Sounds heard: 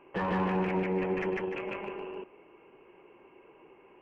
guitar, plucked string instrument, musical instrument, music